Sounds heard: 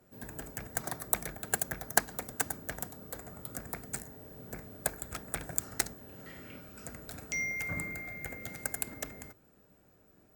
keyboard typing, phone ringing